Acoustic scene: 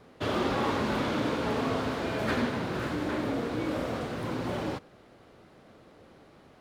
subway station